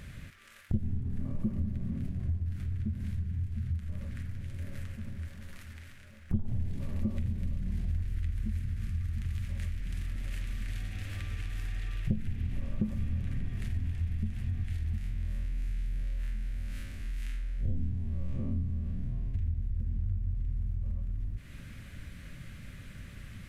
Cold Night Alone copy
This is a Dark Ambient I came up with for a side project. My bandmate in Vomithrax ask me to come up with something for the the name "Cold Night Alone" and this is the 2nd version I came up with. Hope you get a chill or a uneasy feeling from this'n..wear yer best headphones and turn it up. thanks j'all!!
Ambience, Night, Khold, Blacken, Dark, Diseased, Unholy, Cold, Kold, Scarey